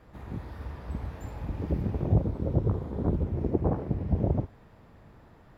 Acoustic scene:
street